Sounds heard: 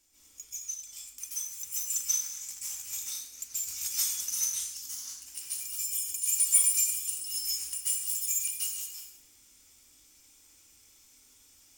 keys jangling, domestic sounds and home sounds